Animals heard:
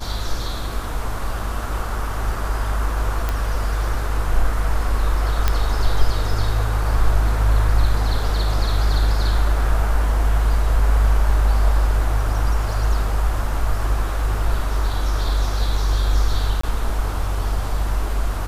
Chestnut-sided Warbler, Ovenbird, Red-eyed Vireo